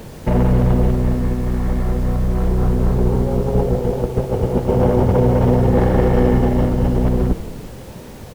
moaning monks
Processed french horn sounds and drone combined with a ringmodulated and waveshaped singing monk whom I recorded in a temple in Taiwan. Produced with Absynth 4 in Logic 8.